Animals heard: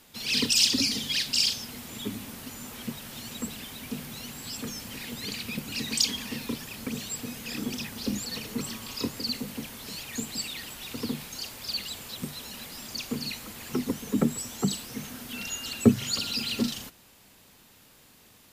Blue-naped Mousebird, Red-cheeked Cordonbleu